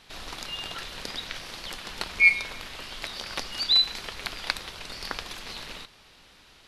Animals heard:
Hawaii Amakihi, Iiwi